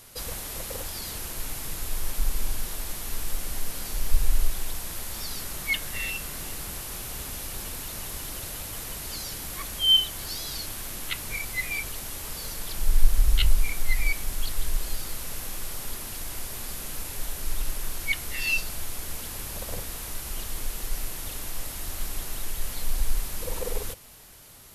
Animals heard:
Apapane, Hawaii Amakihi